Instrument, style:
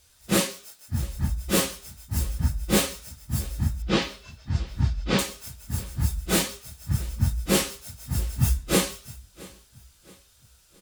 drum kit, rock